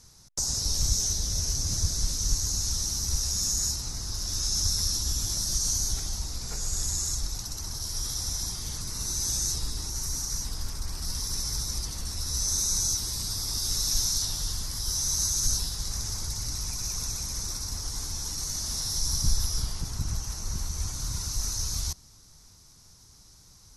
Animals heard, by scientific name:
Magicicada cassini